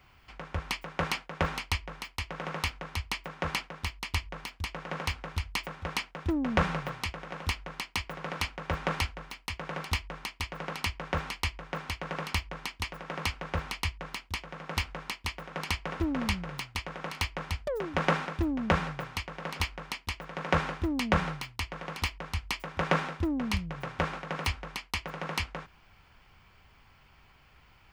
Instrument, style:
drum kit, neworleans